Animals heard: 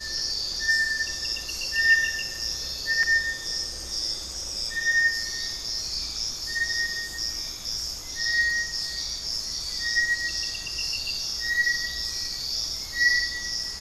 Hauxwell's Thrush, Little Tinamou, Thrush-like Wren